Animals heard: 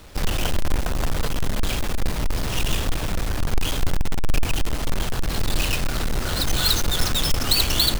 American Crow, Indigo Bunting, Red-eyed Vireo, Yellow-bellied Sapsucker